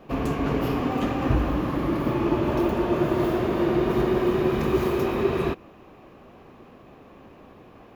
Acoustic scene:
subway